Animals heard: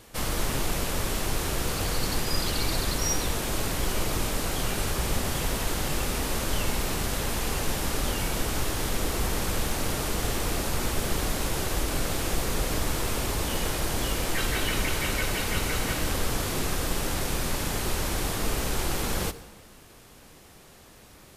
American Robin, Steller's Jay, Townsend's Warbler